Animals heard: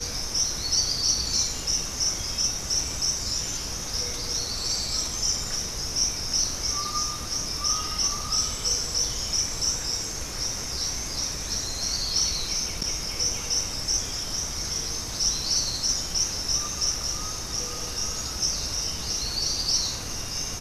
Undulated Tinamou, White-winged Becard, unidentified bird